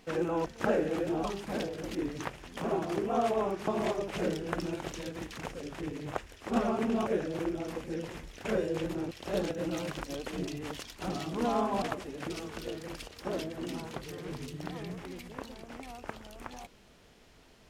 Tapirapé hèlonamotchépi
Tapirape Native indians are singing while dancing in circle.
barefoot steps, sounds from the necklaces,
Mato Grosso, Brazil, 2009
More songs from the Tapirape nation in this pack:
Recorded with Schoeps AB ORTF
recorded on Sounddevice 744T